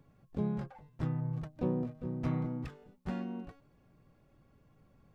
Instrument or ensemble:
acoustic guitar